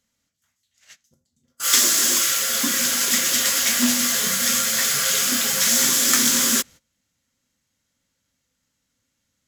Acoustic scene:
restroom